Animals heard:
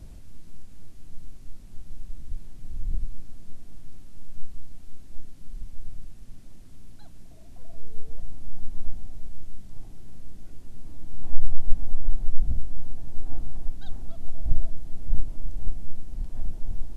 Hawaiian Petrel